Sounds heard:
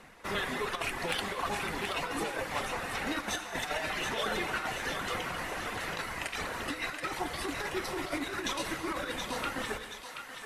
conversation, speech, human voice